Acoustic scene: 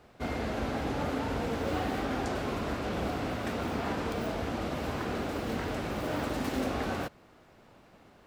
subway station